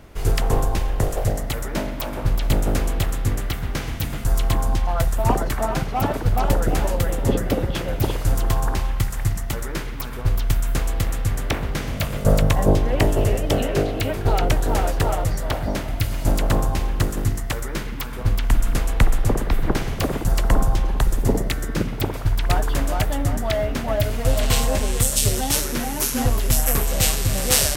Radio Thoughts 120bpm 16 Bars
Trippy, glitchy beat with sample. Your brain is like a radio!
beats, Mixes, Trippy, Samples, Loops